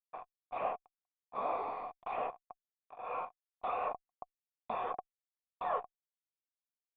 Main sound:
sneeze